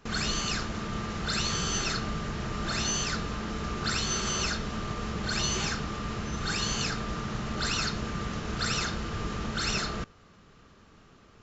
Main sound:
slide rail